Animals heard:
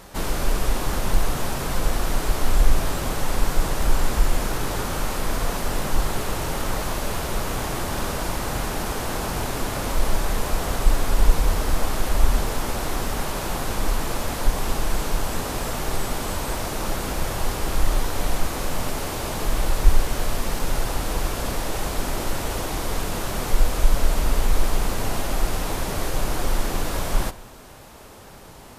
Golden-crowned Kinglet